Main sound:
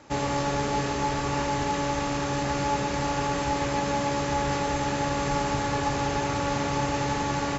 fan